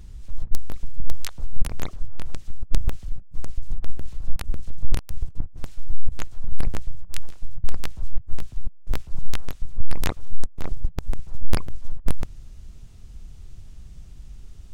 Noise Garden 08
1.This sample is part of the "Noise Garden" sample pack. 2 minutes of pure ambient droning noisescape. Noise interrupted with clicks.
electronic, soundscape